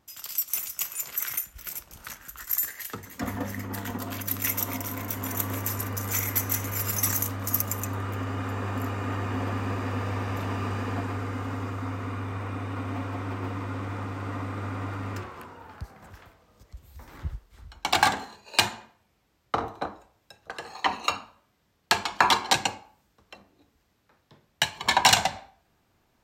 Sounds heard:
cutlery dishes, keychain, microwave